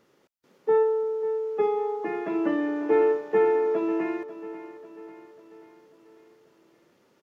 Playing the Piano
Foley, Piano, Sound